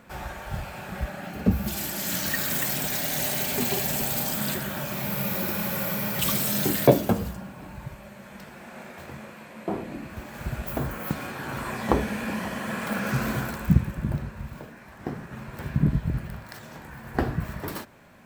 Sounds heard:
cutlery dishes, footsteps, running water